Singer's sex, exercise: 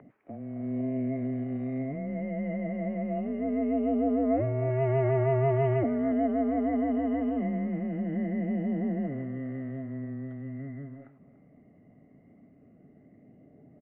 male, arpeggios